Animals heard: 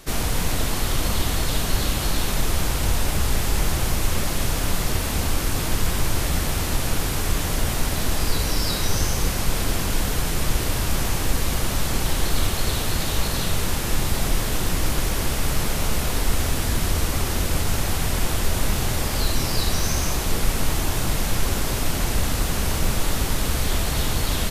Black-throated Blue Warbler, Ovenbird